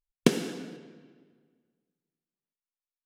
Metal Snare
Just tweaked this snare for my recording. thought i could share with you :3
if you love my sounds follow my studio page:
Snare, Metal, Drum-Set, Drum-Kit, Drums, Drum